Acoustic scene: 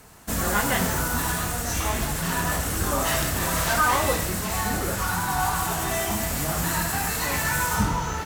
cafe